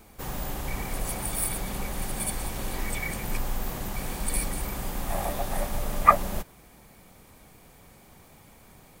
into drive1
disk, drive, dvd, cd, tray, data, disc, computer, pc